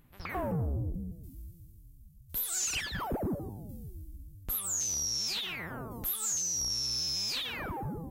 dist crack squeeelch
Doepfer system, somewhat distorted, envelope on the pitch.
analog, doepfer, dying, whale